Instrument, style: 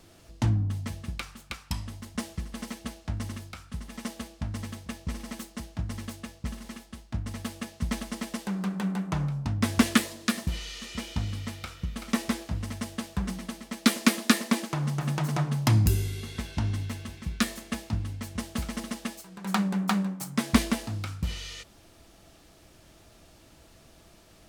drum kit, latin